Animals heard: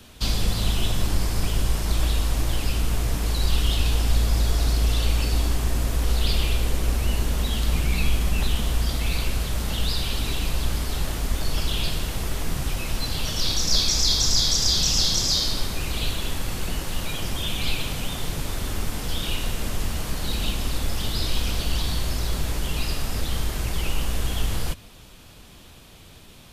Ovenbird, Red-eyed Vireo, Scarlet Tanager